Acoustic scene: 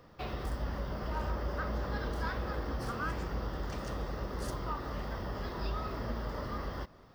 residential area